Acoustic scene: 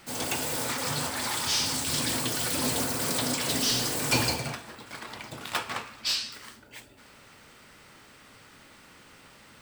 kitchen